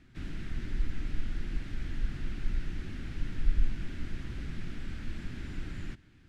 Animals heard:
Golden-crowned Kinglet